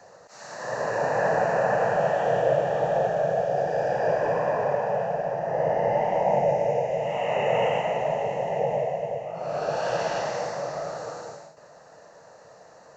horror Ghost sound
I created this sound with my voice in Adobe Audition CC 2017 and then I used the Crowd Chamber plugin to do the ghost effect.
Horror, ghost, haunted